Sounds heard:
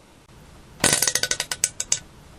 fart